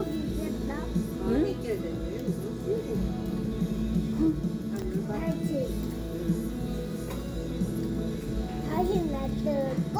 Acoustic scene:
restaurant